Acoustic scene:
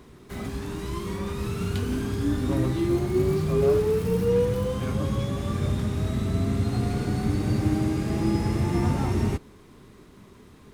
subway